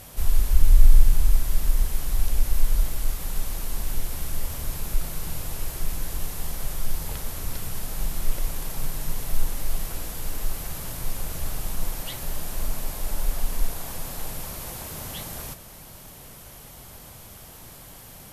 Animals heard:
Gray-crowned Rosy-Finch